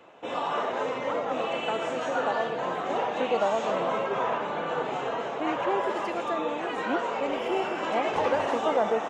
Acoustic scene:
cafe